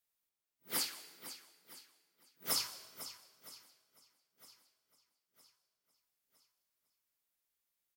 A couple laser zips I made for a graphic. Go well with quick, light, small zips.
quick, laser, zip, woosh, zing